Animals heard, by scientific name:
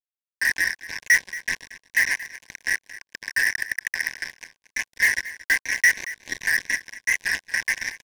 Boana bischoffi, Leptodactylus latrans, Sphaenorhynchus surdus